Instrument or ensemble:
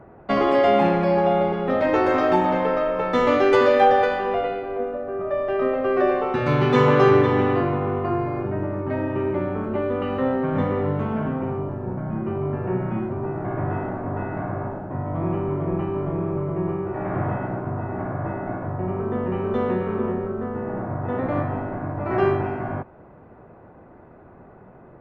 solo piano